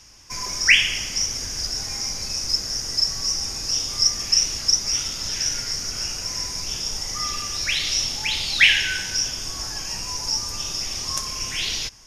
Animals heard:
Gray Antbird, Hauxwell's Thrush, Screaming Piha